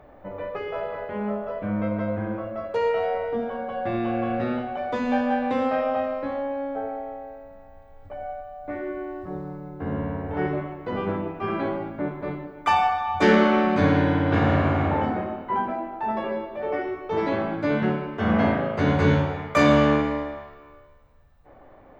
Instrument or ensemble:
solo piano